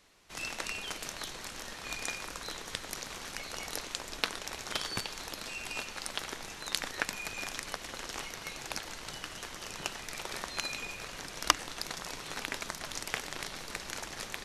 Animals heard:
Iiwi